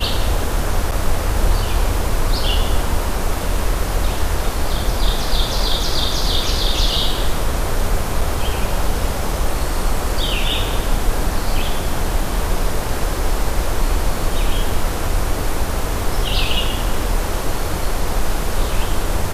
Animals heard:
Ovenbird, Red-eyed Vireo